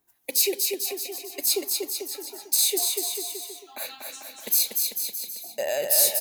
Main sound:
sneeze